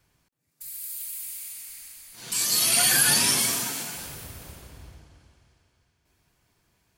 Hydraulic Door WithDecompression
air, Close, Door, hydraulic, machinery, Metal, Open, SciFi